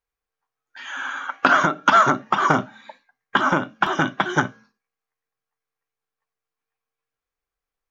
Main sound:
cough